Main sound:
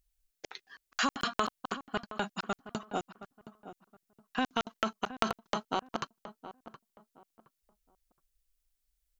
laughter